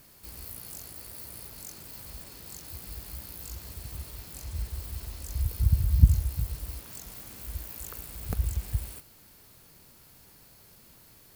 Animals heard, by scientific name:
Gampsocleis glabra